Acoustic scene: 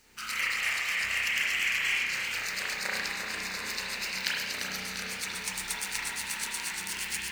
restroom